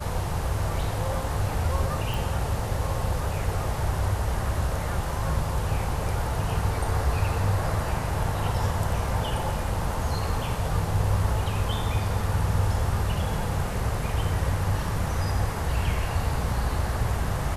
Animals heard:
Canada Goose, Gray Catbird, Veery